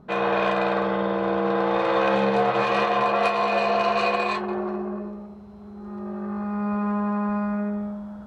Heavy wrought-iron cemetery gate opening. Short sample of the shivery rattling groaning sound of the hinges as the gate is moved. Field recording which has been processed (trimmed and normalized).